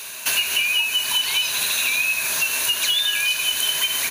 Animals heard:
Sulphur-breasted Bushshrike